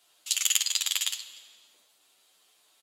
DRUMS CASTANETS SHAKE 1
castanets, drum, percussion